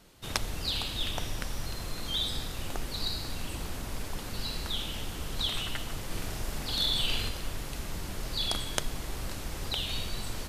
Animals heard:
Black-throated Green Warbler, Blue-headed Vireo, Hermit Thrush